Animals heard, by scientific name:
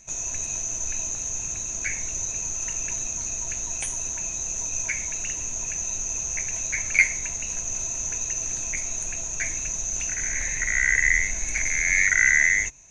Leptodactylus podicipinus, Pithecopus azureus